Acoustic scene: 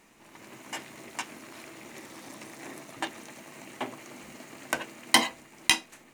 kitchen